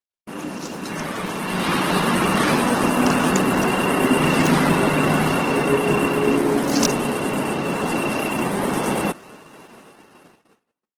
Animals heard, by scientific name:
Oecanthus pellucens